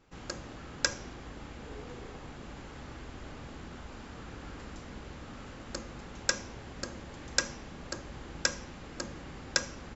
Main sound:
valve